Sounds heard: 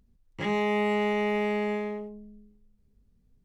bowed string instrument, musical instrument, music